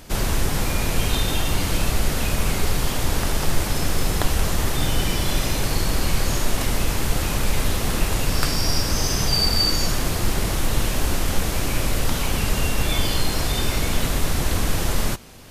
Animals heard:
American Robin, Black-throated Green Warbler, Hermit Thrush